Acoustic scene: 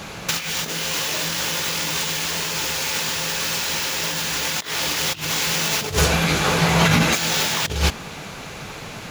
restroom